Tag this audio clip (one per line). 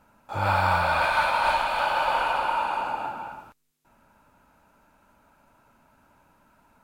breath
gasp